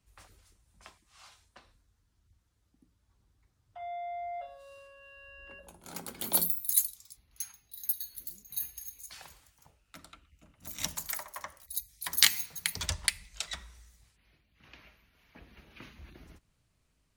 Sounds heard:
bell ringing, door open close, footsteps, keychain